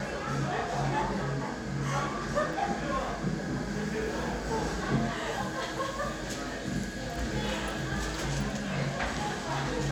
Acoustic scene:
crowded indoor